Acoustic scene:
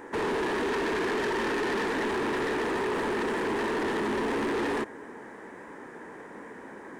street